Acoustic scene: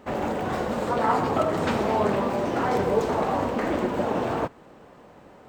crowded indoor